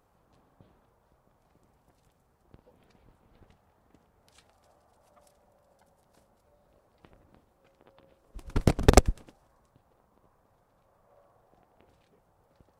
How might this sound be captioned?
Chicken feeding in its enclosure